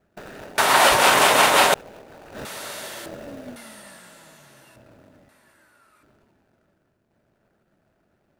Hand Dryer 9 (hand movement)
Recording of a Hand-dryer. Recorded with a Zoom H5. Part of a pack
Bathroom, Hand, Dryer, Vacuum